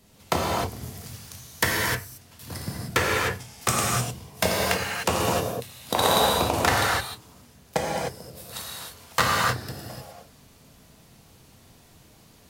Feild-recording, Wind, Water, Fire, Earth.
Feild-recording, Fire